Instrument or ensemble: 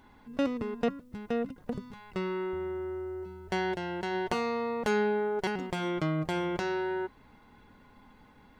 acoustic guitar